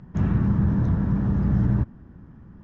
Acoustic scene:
car